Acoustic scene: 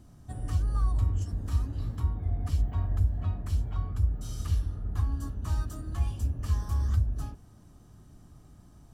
car